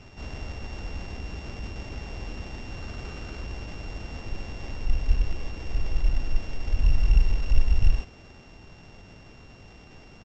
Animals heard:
unidentified bird